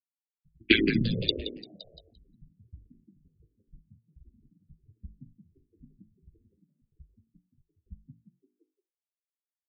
tub fart
Shower shutting off and water being diverted to the tub faucet, plus draining.
fall, drain, room, bath, burst, water, tub